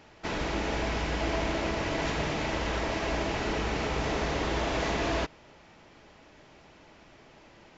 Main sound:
fan